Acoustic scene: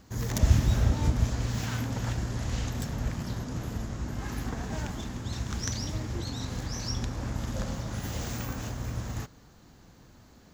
residential area